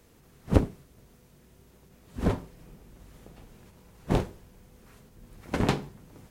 Blanket Throwing
Foley recording of throwing around a blanket
blanket, cloth, clothing, fabric, fold, folding, foley, woosh